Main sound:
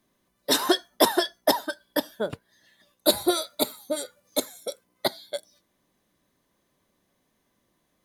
cough